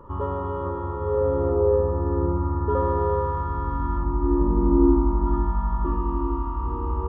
Some chords played on a weird synth patch I made with the Thor synthesizer. Kind of somber or something else.
glitch, digital, relaxing, synthesizer, weird, moody, ambient